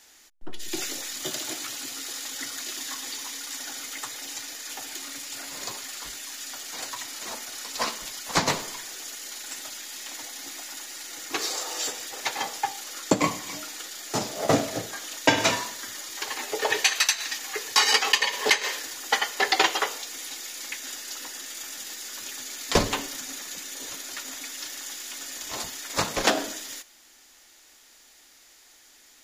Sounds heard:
cutlery dishes, running water, window open close